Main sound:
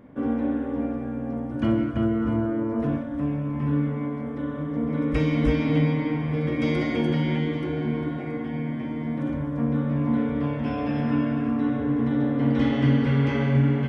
piano